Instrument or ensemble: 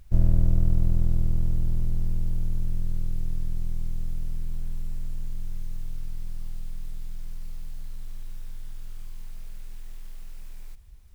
fm piano